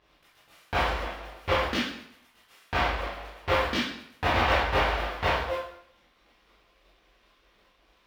this is a ghetto beat i made for the purpose of looping, it is at 120bpm.